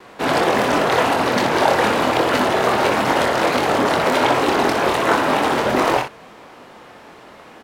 Sound of a small river, recorded with the Zoom H4n's stereo microphones